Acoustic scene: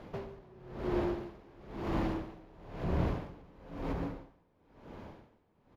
bus